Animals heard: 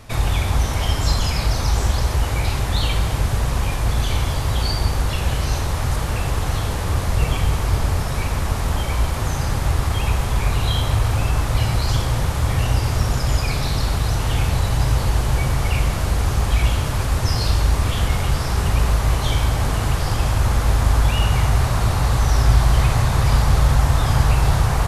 Gray Catbird, Yellow Warbler